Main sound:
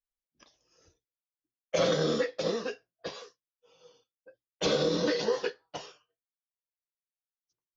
cough